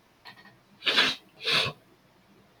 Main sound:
sniff